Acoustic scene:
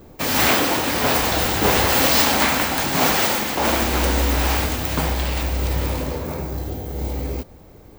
elevator